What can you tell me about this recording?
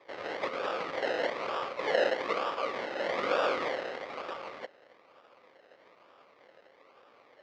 Recorded near the "sleeping-trees" of them crows in Kenmore / Perthshire. Sony TCD-D7 DAT recorder and Soundman OKM microphones. A bit like the Birds from Hitchcock.
binaural, pertshire, crows, scotland, kenmore, field-recording, spooky, the-birds, hitchcock